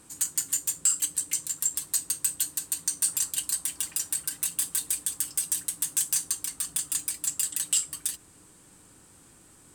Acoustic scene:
kitchen